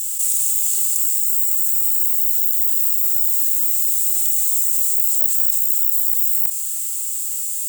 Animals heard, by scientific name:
Platycleis albopunctata